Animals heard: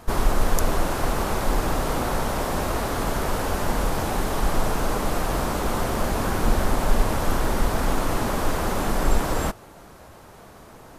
Golden-crowned Kinglet